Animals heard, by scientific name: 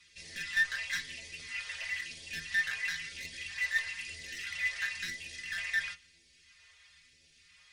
Boana bischoffi, Sphaenorhynchus surdus